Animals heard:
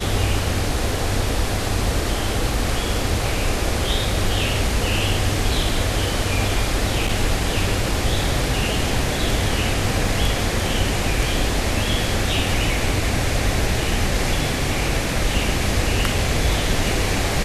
Scarlet Tanager